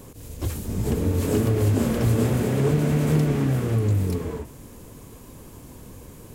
09 Car engine
car, CZ, Czech, engine, Panska